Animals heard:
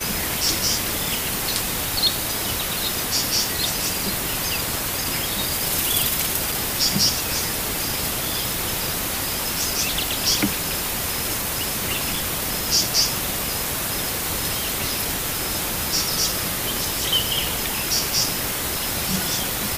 Common Bulbul, Little Bee-eater, Tawny-flanked Prinia